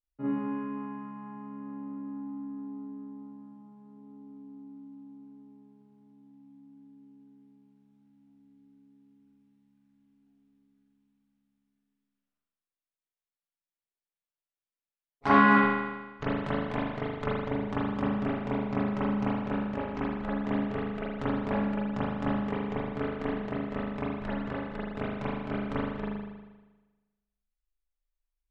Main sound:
guitar